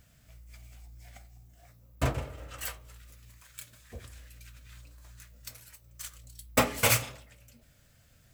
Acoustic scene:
kitchen